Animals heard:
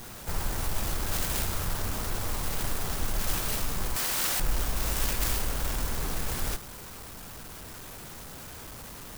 Ovenbird, Red-eyed Vireo